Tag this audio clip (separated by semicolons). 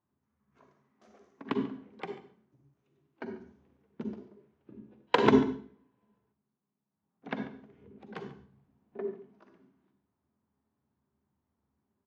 open; door; footsteps; close